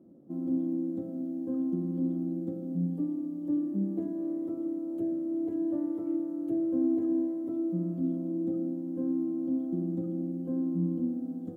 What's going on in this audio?
piano background 1
Just some quick piano background for the videos, I originally used it to put on a video of some DIY stuff
Not so very proud of it, but I think that will do if using in a simple projects.
That's why I'm giving it away for free. :) hope that helps!
background, chill, movie, muted, natural-reverb, peaceful, piano, silent, sustain, video